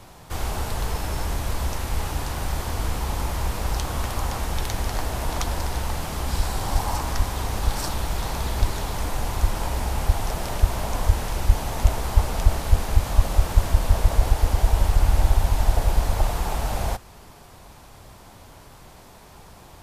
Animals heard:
Ovenbird